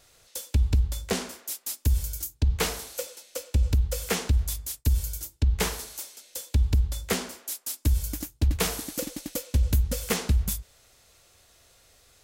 Created in Hydrogen and Korg Microsampler with samples from my personal and original library.Edit on Audacity.
hydrogen, pattern, pack, kick, library, sample, edm, drums, fills, loop, korg, bpm, dance, free, beat, groove